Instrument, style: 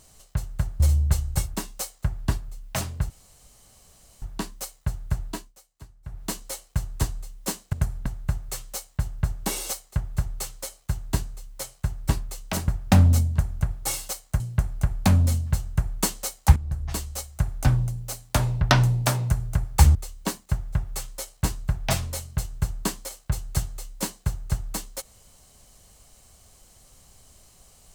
drum kit, latin